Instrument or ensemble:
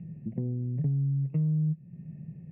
electric guitar